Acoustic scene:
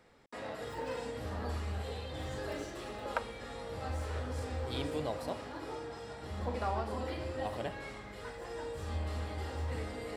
cafe